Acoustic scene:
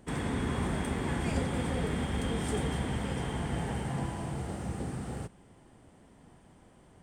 subway